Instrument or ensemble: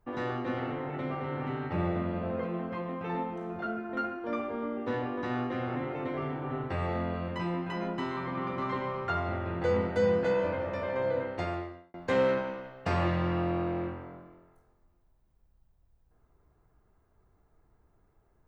solo piano